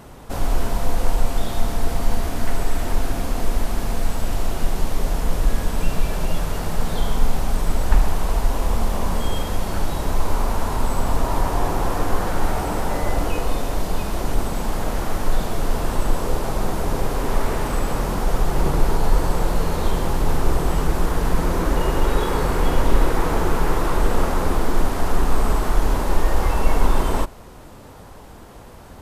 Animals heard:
Blue-headed Vireo, Hermit Thrush